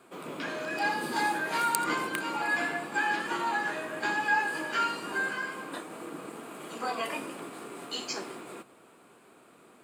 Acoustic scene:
subway